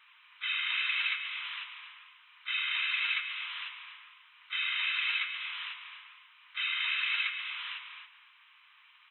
A foley of someone breathing through a respirator or gas mask at 40 breaths per minute